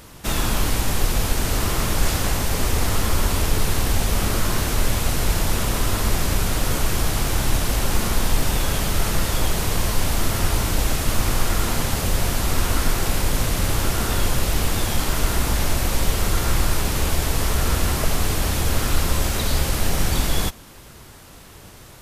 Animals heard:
Blue Jay, Song Sparrow